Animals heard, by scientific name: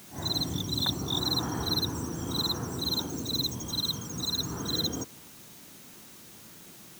Allonemobius allardi